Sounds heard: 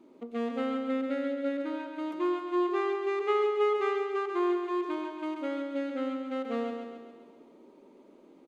wind instrument and woodwind instrument, musical instrument, music